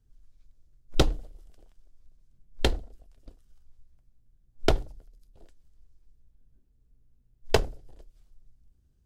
46-Hit Soccer Ball Mannequin
Hit Soccer Ball Mannequin